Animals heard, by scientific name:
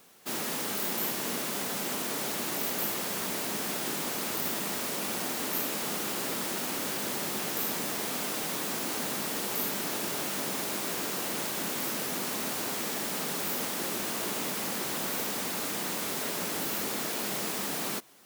Isophya clara